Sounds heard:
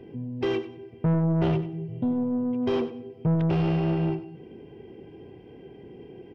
electric guitar, guitar, plucked string instrument, musical instrument, music